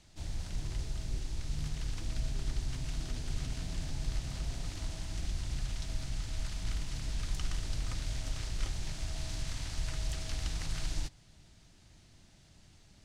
This is a recording of a magnificent thunder, that continued all night long. In the background you can hear the wind blowing in the leafs, in the trees. You can also hear a farmer working in the fields, harvesting. Right after the first big thunder you may notice the distant sound of a scooter driving away. Then suddenly comes the heavy rain and some more thunder. I think this actually is a spooky recording, because the farmers machines gives a very special dark sound. After i recorded this, it got too windy to continue recording.
This was recorded with a TSM PR1 portable digital recorder, with external stereo microphones. Edited in Audacity 1.3.5-beta on Ubuntu 8.04.2 Linux.